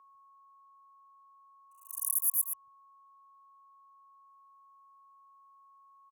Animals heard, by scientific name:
Callicrania ramburii